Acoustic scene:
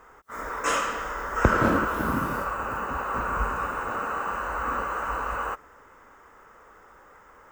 elevator